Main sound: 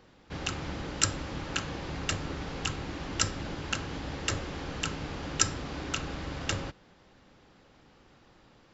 valve